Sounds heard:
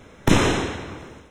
boom, explosion